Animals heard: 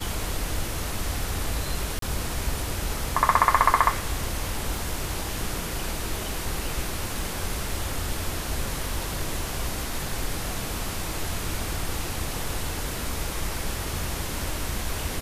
Northern Flicker